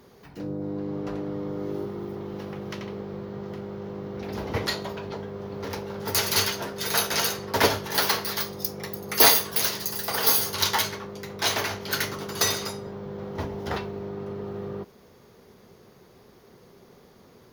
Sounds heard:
cutlery dishes, microwave